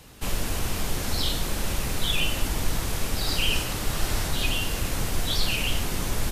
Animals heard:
Red-eyed Vireo